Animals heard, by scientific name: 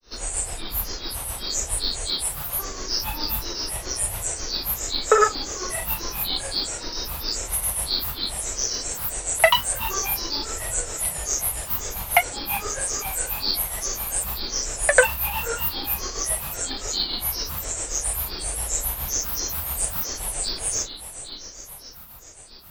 Boana faber